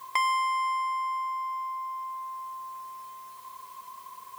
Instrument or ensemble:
fm piano